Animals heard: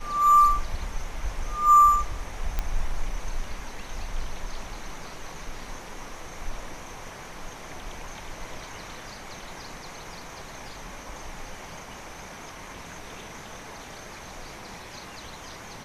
Tropical Boubou